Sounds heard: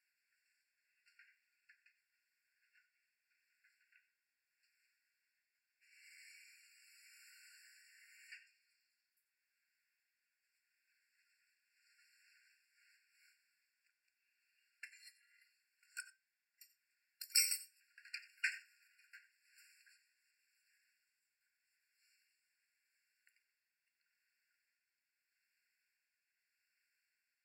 cutlery dishes, footsteps, running water, wardrobe drawer open close